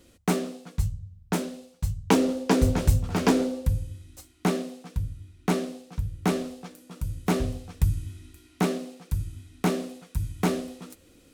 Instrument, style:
drum kit, funk